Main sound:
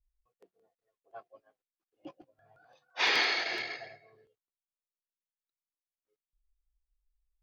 sigh